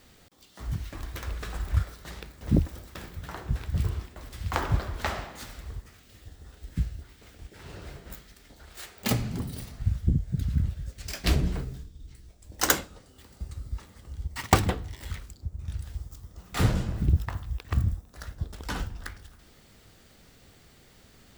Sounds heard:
door open close, footsteps, keychain